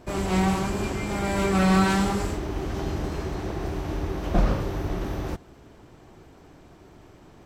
Trainstation stopping train
Field recording of an electric train stopping at a Dutch trainstation.
Platform, Train